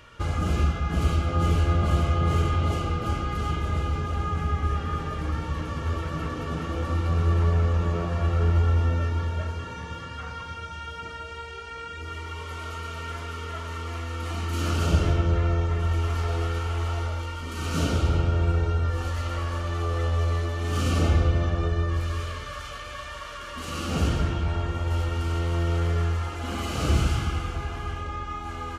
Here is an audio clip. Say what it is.
BR 075v2 Himalaya BuddhistMonks
In this file, you’re located in a Himalayan monastery, and you can hear Buddhist monks praying, chanting, playing drums, horns and bells.
Recorded in September 2007, with a Boss Micro BR.
ambience, atmosphere, bells, buddhism, Buddhist, chanting, drums, Field-recording, Himalaya, horns, India, mantra, monastery, monks, pagoda, prayer, soundscape, temple, Tibet, Tibetan, voices